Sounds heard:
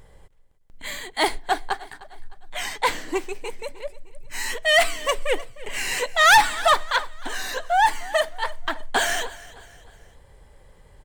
giggle, laughter, human voice